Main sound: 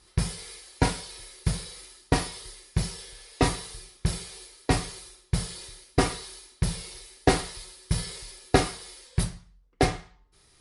drums